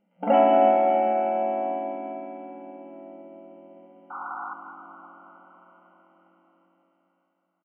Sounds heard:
electric guitar, strum, guitar, plucked string instrument, musical instrument, music